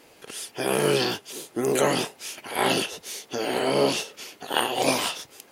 "Temp" zombie noises that made it into the film regardless. "Hey, Adam!"
dead-season, horror, monster, snarl, solo, undead, voice